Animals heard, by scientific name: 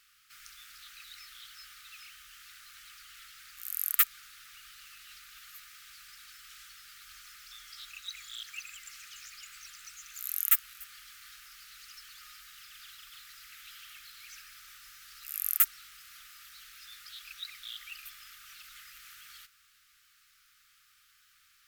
Poecilimon obesus